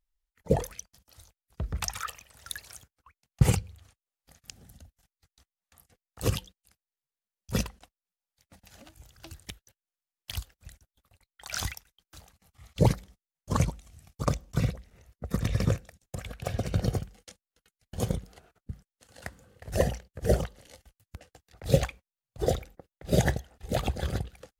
Wet BubblesNSplashing
This is part of the Wet Sticky Bubbly sound pack. The sounds all have a noticeable wet component, from clear and bubbly to dark and sticky. Listen, download and slice it to isolate the proper sound snippet for your project.
water, bubble, splash